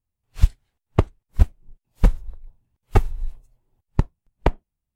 Oven Mitt Impact
Recording of a pair of oven mitts being hit together. Might be useful in a game as an inventory sound.
Used Audacity's noise removal filter to to remove background noise.
For this file, I isolated the samples I liked and left a small gap of silence between them for separation later.